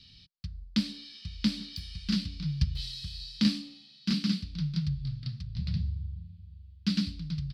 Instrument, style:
drum kit, rock